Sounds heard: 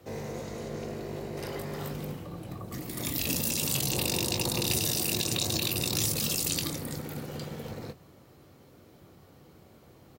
coffee machine, running water